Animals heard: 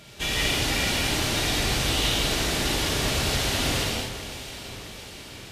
Red-breasted Nuthatch, Red-eyed Vireo